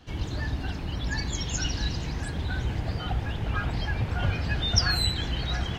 Geese Flyby
Some migrating geese fly directly overhead, going from the left to the right side of the stereo field. You can hear the doppler shift as they pass. Songbirds sing in the background. Traffic can be heard. Recorded during the 2019 World Series of Birding.
2 EM172 Mic Capsules -> Zoom H1 Handy Recorder -> Noise Reduction (Ocen Audio)
field-recording, nature, geese, goose, park, EM172